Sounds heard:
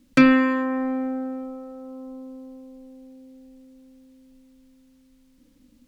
plucked string instrument, musical instrument, music